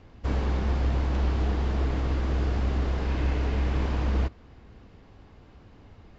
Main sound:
fan